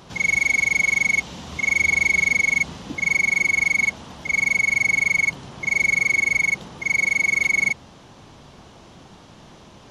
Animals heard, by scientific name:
Oecanthus pellucens